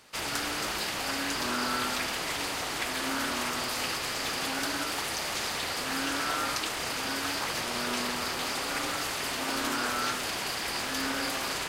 Frogs InHeavyRain
Recorded at night with Canon S5IS from our window during heavy rain. Bgy San Jose, Puerto Princesa, Palawan, Philippines.
puerto-princesa, frogs, palawan, frog, field-recording